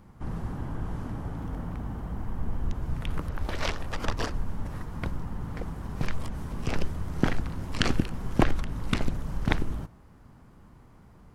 Walking on pavement with sport shoes